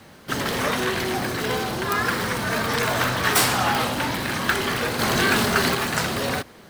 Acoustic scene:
crowded indoor